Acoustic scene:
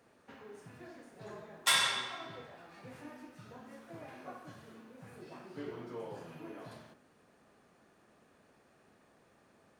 crowded indoor